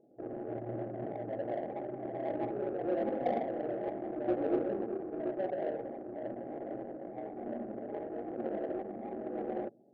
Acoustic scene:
cafe